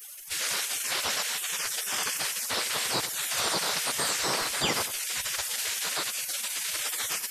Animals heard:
Rufous-collared Sparrow, Yellow-backed Oriole